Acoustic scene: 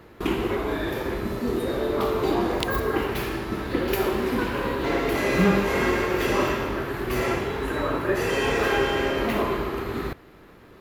subway station